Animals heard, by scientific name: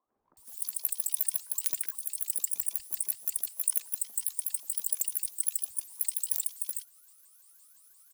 Decticus albifrons